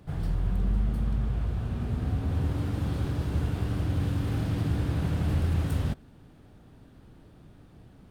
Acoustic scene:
bus